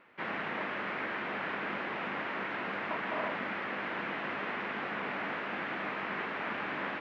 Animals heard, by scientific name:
Chorthippus mollis